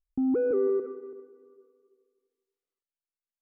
Synthesized notification sound.
button, game, hud, interface, item, message, notification, phone, pick-up, videogame